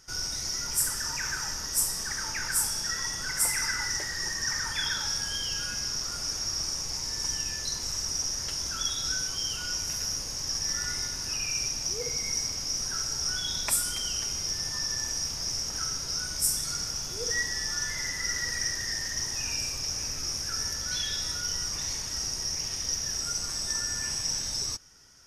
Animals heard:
Amazonian Motmot, Black-faced Antthrush, Hauxwell's Thrush, Plain-winged Antshrike, Ringed Antpipit, Thrush-like Wren, White-bellied Tody-Tyrant, White-throated Toucan